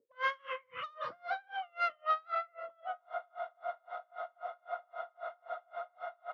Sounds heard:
female singing, human voice, singing